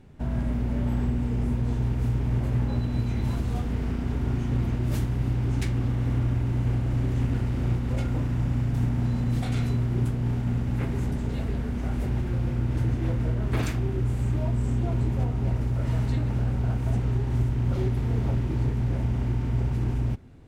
Convienience Store:Freezer
convienience, freezer, store